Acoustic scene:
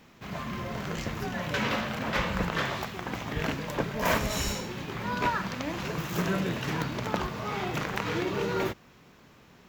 park